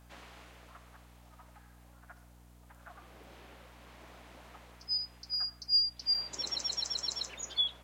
Taylor Head Nova Scotia, Bull Beach Soundscape. On Nova Scotia's Atlantic Coast. Recorded April 5th 2010, 1040hrs. Song Sparrow (Melospiza melodia) and Wood Frog (Rana sylvatica) can both be heard. Fostex FR2LE and Rode NT4 mic.
soundscape, head, scotia, taylor, beach, nova, bull